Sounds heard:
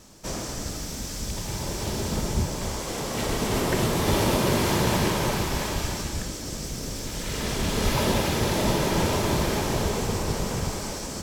waves and surf, water, ocean